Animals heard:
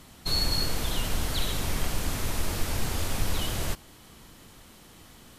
Blue-headed Vireo, Eastern Wood pewee